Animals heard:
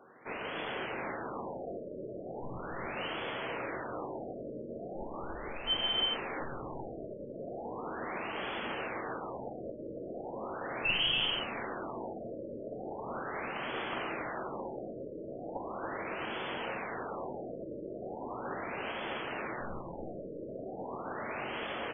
Hermit Thrush, Veery